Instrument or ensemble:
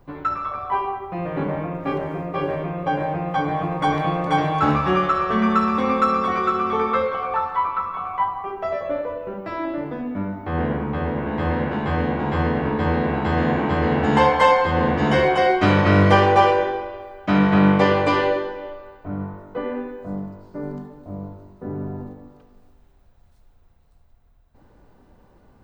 solo piano